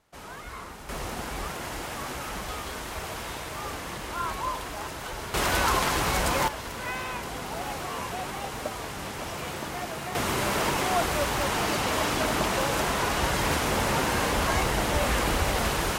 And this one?
Beach goers and surf
Recorded on Clearwater Beach Florida USA. While doing a story for broadcast I thought, the sounds around me might be helpful to someone somewhere. This was June 10, 2013, about 10:30am. Enjoy.
Florida, goers, surf, Clearwater, gulls, beach